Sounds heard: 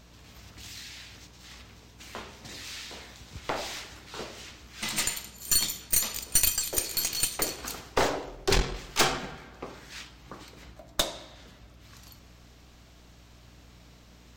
door open close, footsteps, keychain, light switch